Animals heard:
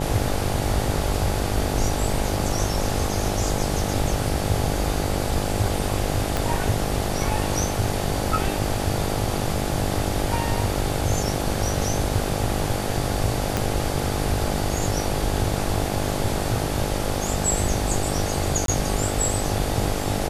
Chestnut-capped Brushfinch